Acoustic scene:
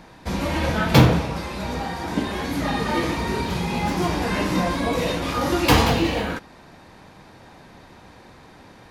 cafe